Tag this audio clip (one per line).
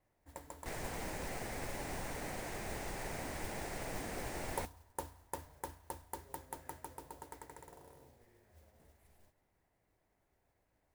ping
pong
table
tennis